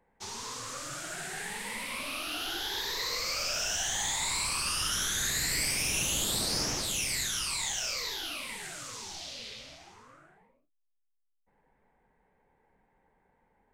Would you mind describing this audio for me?
SL Uplifter 01
White noise uplifter